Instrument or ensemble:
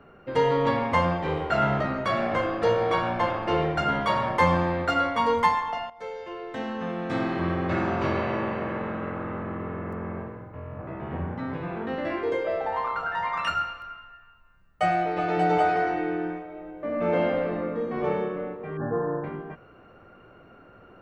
solo piano